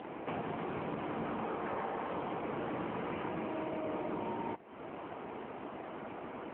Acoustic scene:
subway